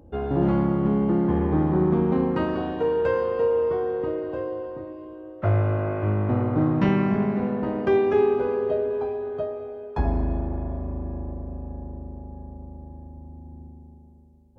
Short melancholic theme on piano
The beauty of minor6 chords which I love the most.